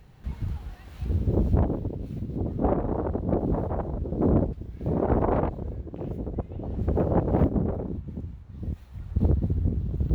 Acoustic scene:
residential area